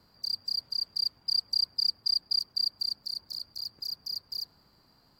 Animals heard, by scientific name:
Gryllus bimaculatus